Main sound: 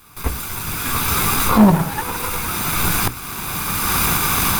sigh